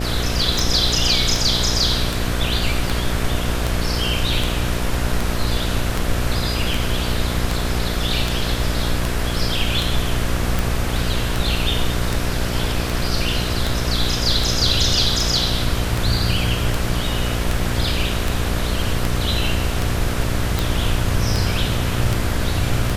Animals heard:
Ovenbird, Red-eyed Vireo